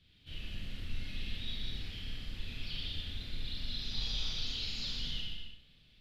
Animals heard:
Chestnut-sided Warbler, Mourning Warbler, Red-eyed Vireo, Scarlet Tanager